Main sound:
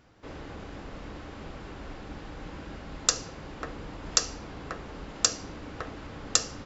valve